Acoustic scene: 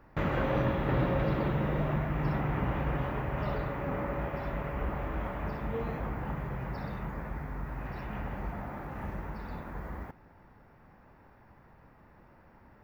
residential area